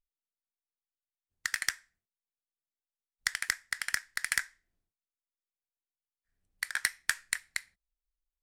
castanets dry
Samples of castanets, rolls, short grooves, etc.
wood, castanets, percussion, flamenco, roll